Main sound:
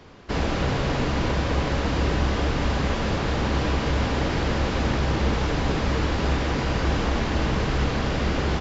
fan